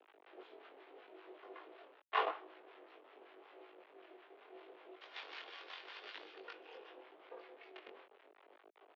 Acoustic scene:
restroom